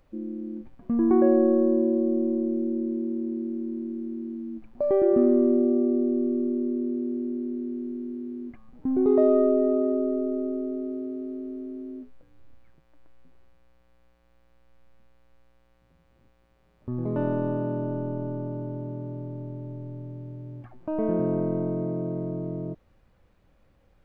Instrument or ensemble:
electric guitar